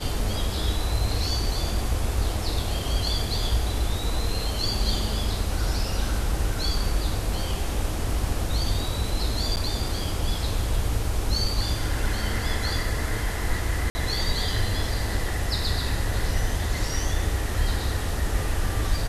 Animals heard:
American Goldfinch, Eastern Wood-Pewee, Pileated Woodpecker